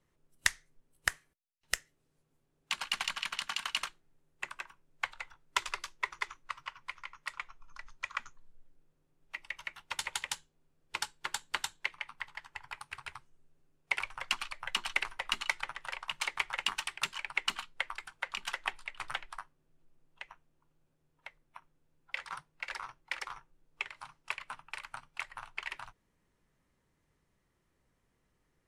Keyboard Typing Sounds
Typing sounds from the keyboard module of a Xerox Memeorywriter 6016 typewriter. It uses brother dome and foil switches that have an oddly frog-like sound. The first 4 sounds are me snapping my fingers.
keystroke, mechanical, typewriter, typing, keyboard, vintage